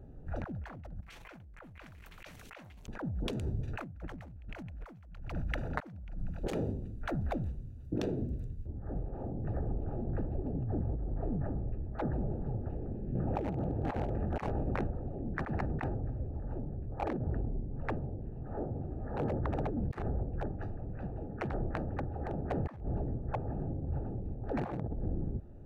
G. Cordaro Braies reel
Created and formatted for use in the Make Noise Morphagene, 24th January 2016 I was at Braies Lake to record the sound of ice lake
Cordaro-Giuseppe, Ice, Lake, Makenoise, Morphagene, Trentino-AltoAdige